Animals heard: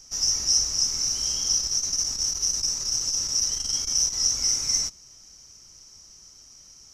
Black-faced Antthrush, Hauxwell's Thrush, Piratic Flycatcher, unidentified bird